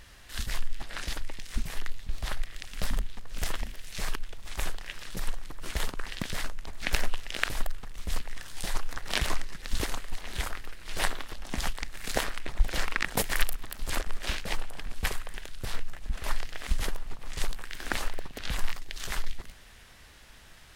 Walking o ground
Footsteps on a gravel road
foot, footsteps, gravel, ground, step, steps, walk, walking